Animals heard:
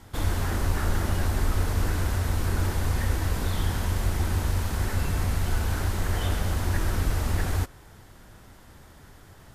Blue-headed Vireo, Hermit Thrush